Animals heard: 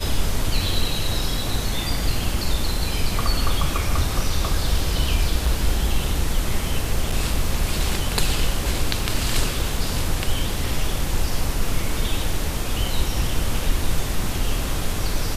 Ovenbird, Red-eyed Vireo, Winter Wren, Yellow-bellied Sapsucker